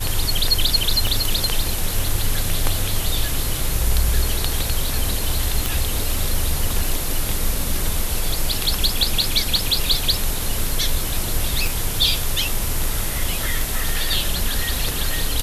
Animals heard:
Erckel's Francolin, Hawaii Amakihi